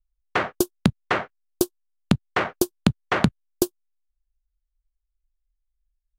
LD 1 - Electro Industrial
Good day.
Minimal Electro/Breaks/Techno loop. Without compression and FX.
Support project using
breaks, dnb, drums, electro, hip-hop, house, jazz, loops, techno